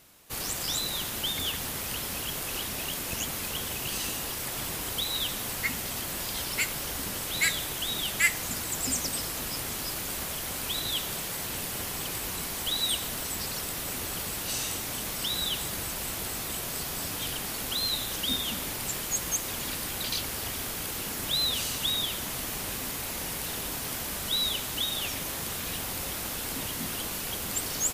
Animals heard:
African Gray Flycatcher, Red-backed Scrub-Robin, White-bellied Go-away-bird